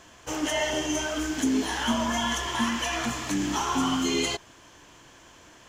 Music in room playing through Radio.
Music , in room playing through a radio. slight reverb in order to create and echo effect. Indicating the amount of space within the room.
recording-Radio, room, room-Reverb